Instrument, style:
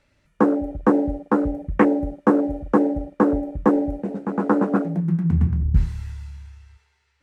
drum kit, punk